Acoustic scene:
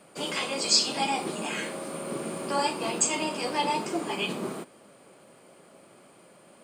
subway